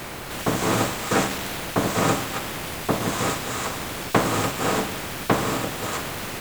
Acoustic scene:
kitchen